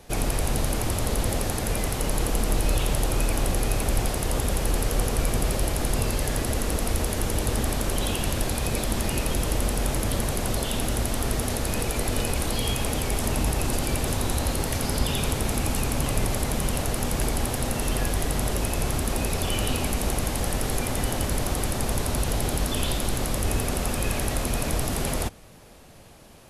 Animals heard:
Red-eyed Vireo